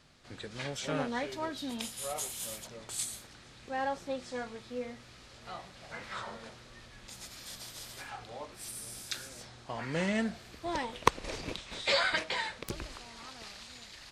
The snake display at the Busch Wildlife Sanctuary recorded with Olympus DS-40.